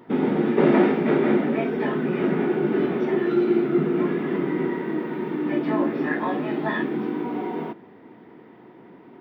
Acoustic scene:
subway